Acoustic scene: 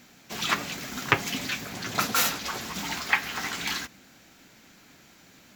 kitchen